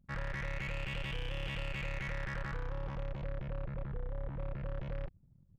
TR LOOP 0406
loop psy psy-trance psytrance trance goatrance goa-trance goa
goa, goa-trance, goatrance, loop, psy, psy-trance, psytrance, trance